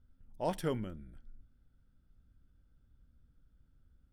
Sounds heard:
male speech and man speaking, speech, human voice